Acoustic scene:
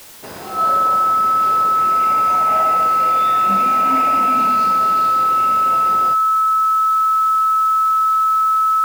subway station